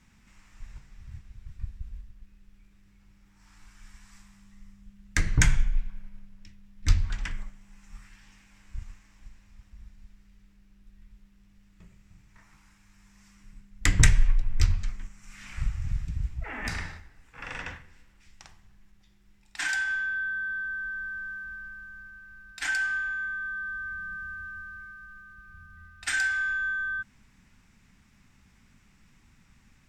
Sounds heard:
bell ringing, door open close